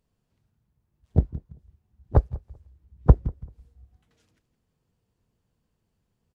Hit Punch Golpes fuertes
Hitting lots of clothes